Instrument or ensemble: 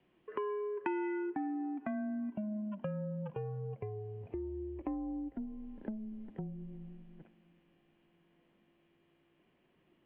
electric guitar